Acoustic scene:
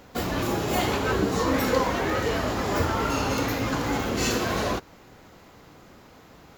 restaurant